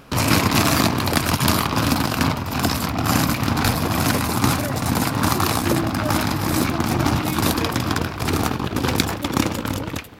walking and dragging the suitcase down to sidewalk
suitcase, sidewalk, walking